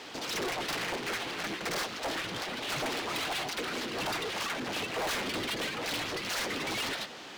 this is another experimental sound attempt to simulate an imaginary sound world heard by microscopic objects (particles) as they get carried away by the intensity of the wind. the sound source used here are edited sections from several field recording sessions, which took place in an underground construction area in the netherlands. the original recording was chopped into short 1sec-10sec fragments, re-arranged and processed with various filters and custom effects. i tried to tune the envelopes of each of the sound fragments and put them together in such way that will hopefully give them the characteristics of the wind and air stream. i also used amplitude and phase inversion techniques for that purpose.
recorded using C1000 condenser mic and Sony MZ-N505 minidisc. additional editing, EQ tunings and stereo panning were done in Peak. effects processing in PD.
air, field-recording, processed, sound-design, wind